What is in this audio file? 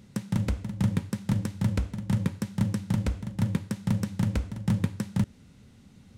ethnic beat6
congas, ethnic drums, grooves